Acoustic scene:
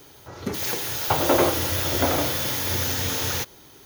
restroom